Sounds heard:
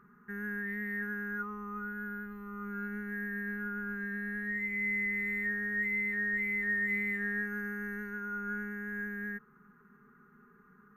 singing, human voice